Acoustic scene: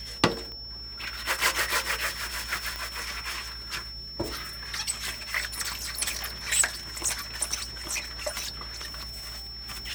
kitchen